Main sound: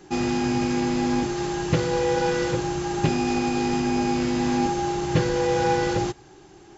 slide rail